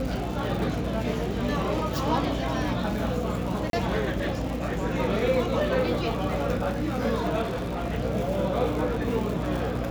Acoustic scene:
crowded indoor